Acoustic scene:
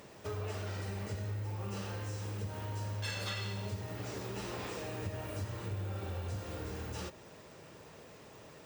cafe